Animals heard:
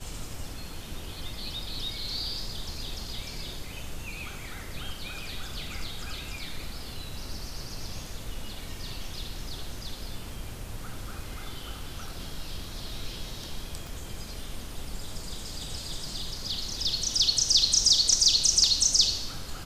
American Crow, Black-and-white Warbler, Black-throated Blue Warbler, Ovenbird, Rose-breasted Grosbeak, Tennessee Warbler, Wood Thrush